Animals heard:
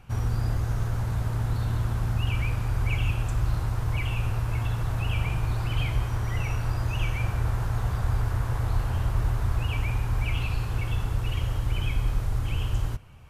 American Robin, Black-throated Green Warbler